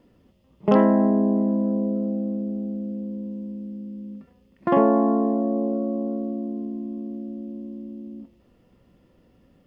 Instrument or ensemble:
electric guitar